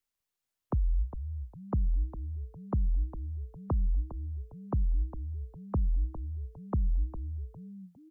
Deep Kick Solo-120.bpm
Tags: deep bass drum 120 120bpm loop beats rhythm
My Music
rhythm, 120bpm, deep, loop, 120, drum, beats, bass